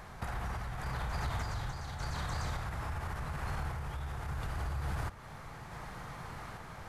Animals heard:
Ovenbird, unidentified bird